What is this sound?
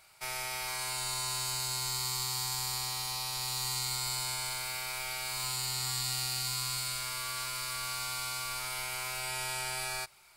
A couple different settings on an electric razor to create buzzing sounds.